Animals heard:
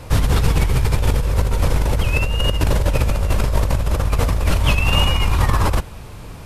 Blue-naped Mousebird